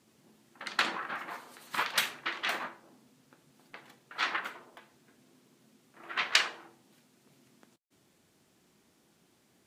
Paper Flap
Waving a piece of paper around.
newspaper, paper, book, flap, page, flip, magazine, turn